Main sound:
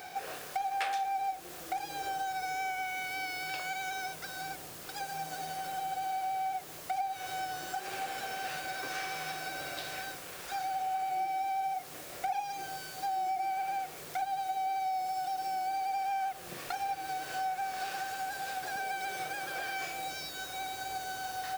mosquito